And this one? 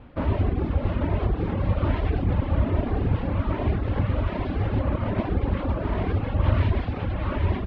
eerie sound of a wind turbine spinning.